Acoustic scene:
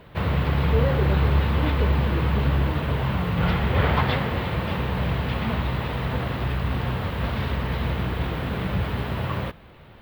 residential area